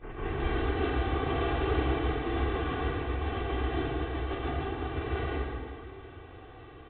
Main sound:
fan